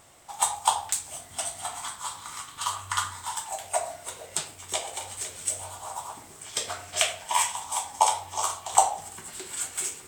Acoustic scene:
restroom